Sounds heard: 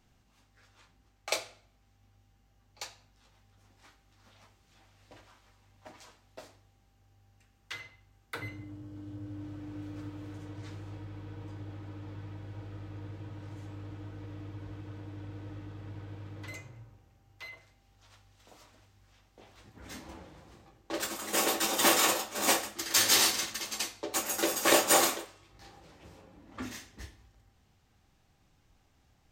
cutlery dishes, footsteps, light switch, microwave, wardrobe drawer open close